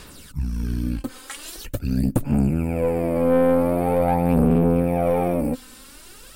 A low bass beat I made Beat-boxing
Bass, Beat-box, Dark, drum, vocal